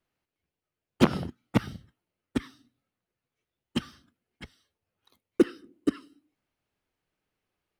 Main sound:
cough